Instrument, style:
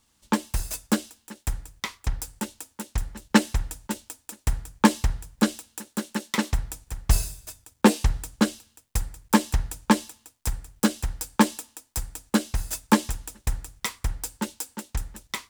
drum kit, funk